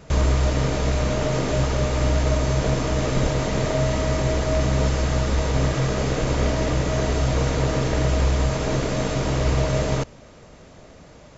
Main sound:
fan